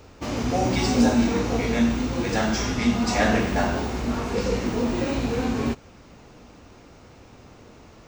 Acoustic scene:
cafe